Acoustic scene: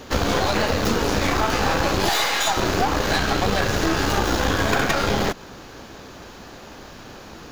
restaurant